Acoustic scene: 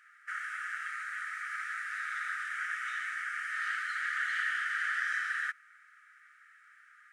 street